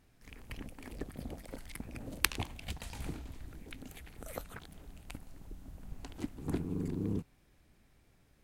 eating cats 250611
25.06.2011: about 19.00. at my home. four crunching, hissing and growling cats. they were eating cats feed from huge box.
animals, cats, cracking, crunching, eating, field-recording, growling, hissing, inside, poland, poznan, spitting